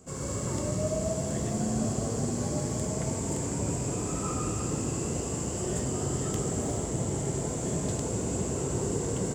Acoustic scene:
subway